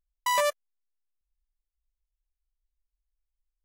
Right Ball 1
Sounds from a small flash game that I made sounds for.